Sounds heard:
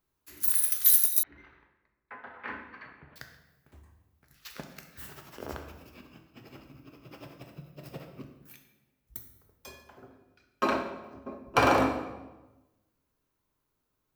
cutlery dishes, keychain